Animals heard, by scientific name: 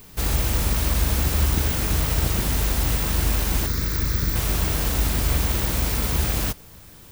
Poecilimon ornatus